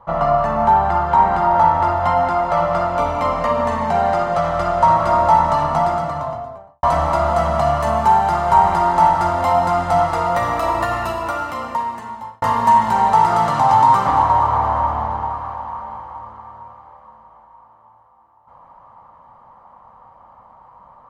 Eerie Piano Intro & Buildup (Without Rev-Crash)
but without the reverse crash for a more smooth ending.
spooky, intro, scary, sound, piano, eerie, buildup, mystical, creepy, moody, custom, melodic